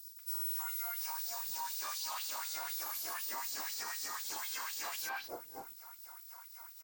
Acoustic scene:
elevator